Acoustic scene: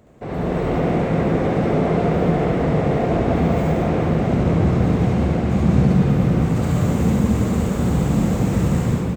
subway